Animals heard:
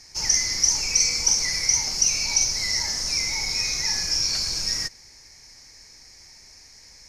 Black-tailed Trogon, Gray-fronted Dove, Hauxwell's Thrush